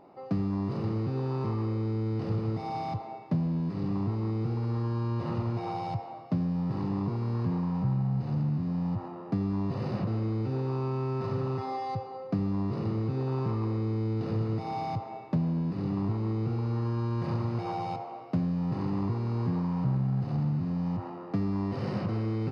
slow deep synth loop with minimal beat.